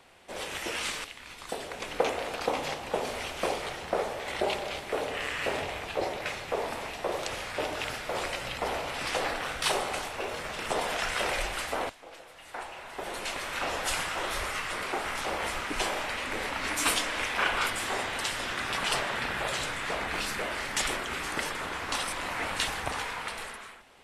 high-heels 100510
10.05.2010: about 23.30. High-heels sound. A little underground on the Towarowa street, near of the Drweckich Park, Wilda district, Poznan, Poland.
more on:
poznan, woman, underground, field-recording, night, high-heels, steps